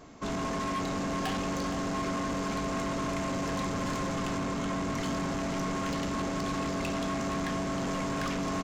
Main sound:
pump